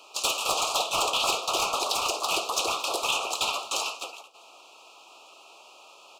Small applause (~30 people)
group, crowd, acclaim, clap, applauding, claps, cheer, applause, cheering, hand-clapping, clapping, audience, small, applaud